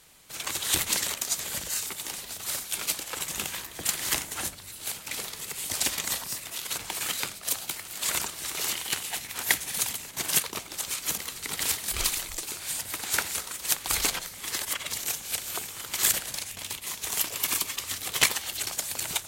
FXSaSc Moving Soft Plants Leaves Close ASMR 1
Moving Soft Plants Leaves Close ASMR 1
Recorded with Zoom H6, XY